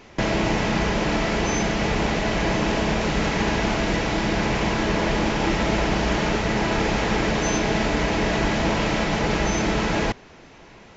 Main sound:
fan